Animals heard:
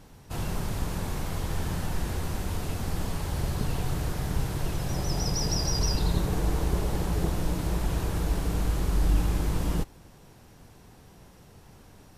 Yellow-rumped Warbler